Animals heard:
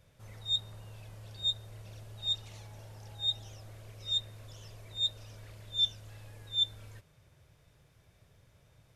Pygmy Batis